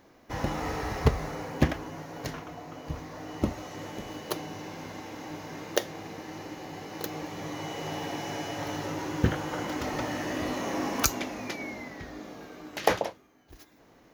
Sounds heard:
footsteps, light switch, vacuum cleaner